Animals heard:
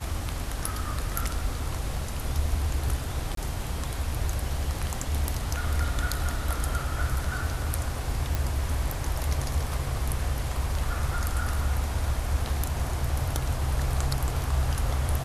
American Crow